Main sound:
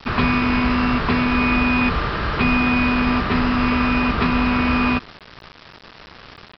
slide rail